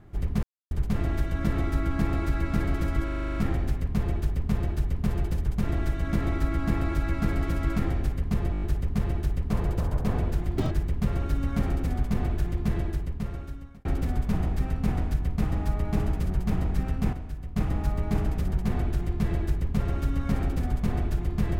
Lurker of the Depths (Cinematic Music)
Made 100% on LMMS Studio.
Instruments: Strings, drums, brushes, choir, crash.
ACTION, ADVENTURE, CHASE, CINEMATIC, EPIC